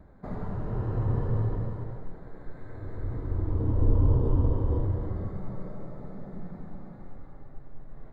Drone sounds that are Intense and scary. Slow and breathy make it a true scary sounds.